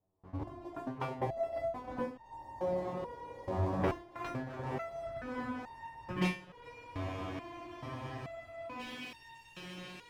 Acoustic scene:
kitchen